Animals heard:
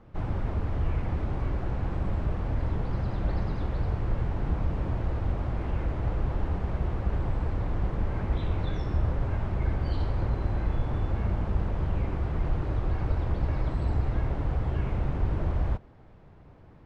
Black-capped Chickadee, Common Yellowthroat, Gray Catbird, White-breasted Nuthatch